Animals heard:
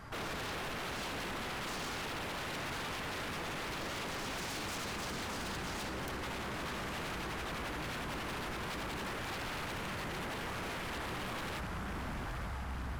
Ovenbird, unidentified bird